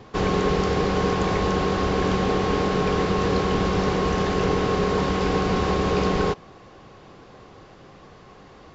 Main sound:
pump